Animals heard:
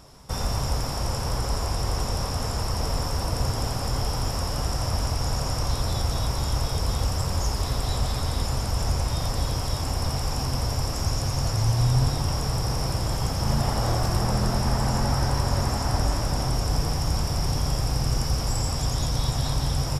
Black-capped Chickadee